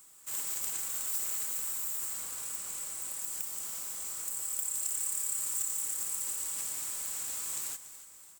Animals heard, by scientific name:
Tettigonia cantans